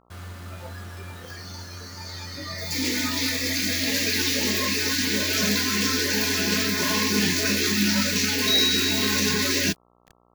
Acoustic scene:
restroom